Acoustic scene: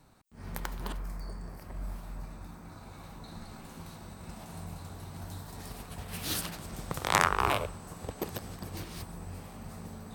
elevator